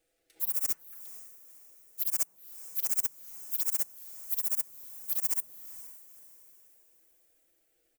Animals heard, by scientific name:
Platycleis intermedia